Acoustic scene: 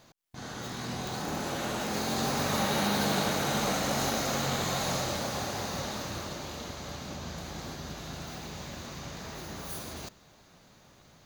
residential area